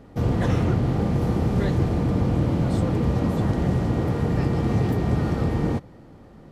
140802 SXF PlaneLandingInt
Stereo field recording of the interior of an Airbus A330 during landing at Berlin Schönefeld on a flight from London Gatwick. The recorder is a Zoom H2 located in the stowage net of the right side aisle seat two rows behind the wing exits. Prominent engine whine and hydraulic noises, A group of british youths can be heard softly chatting in the midrange. At 37 seconds, the deceleration flaps come out, the hydraulic action can be clearly heard. At 1:09 the landing gear is engaged, and at 1:50 the flaps fold out to landing position. The plane touches down on the runway at 4:05 and at 4:52 the crew chief does the usual welcome thing via intercom first in English, then in German.
Recorded with a Zoom H2, mic's set to 90° dispersion.
engine, ambience, interior, touchdown, airplane, soft, machine, voices, intercom, landing, field-recording, noise, hydraulic